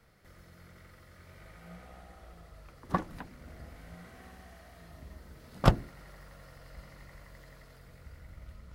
Open and closing Car door with running engine
car, door